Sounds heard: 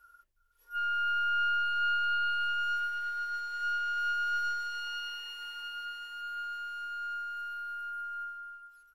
wind instrument and woodwind instrument, musical instrument, music